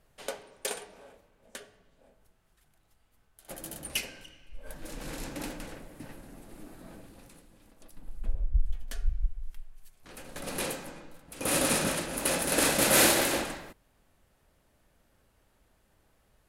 Metal Door Opening
Large metal door in theatre being opened.